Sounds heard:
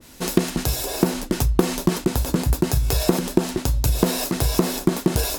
drum kit, percussion, musical instrument, music